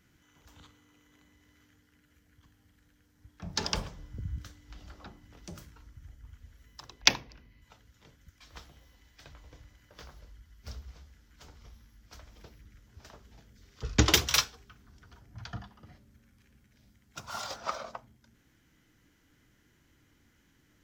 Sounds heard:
door open close, light switch, wardrobe drawer open close